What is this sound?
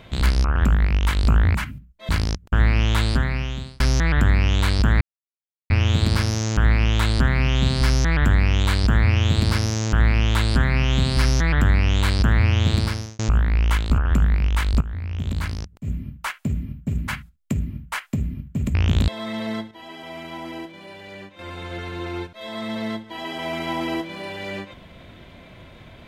dubstep bass
drum and bass with some synth and electronic stuff